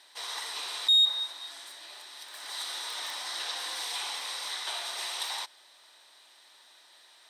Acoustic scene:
subway station